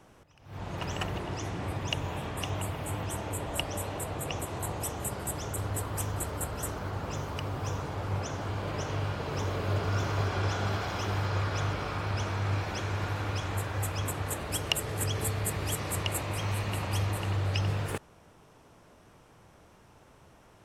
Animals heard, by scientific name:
Yoyetta celis